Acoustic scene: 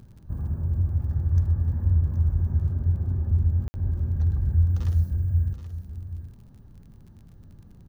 car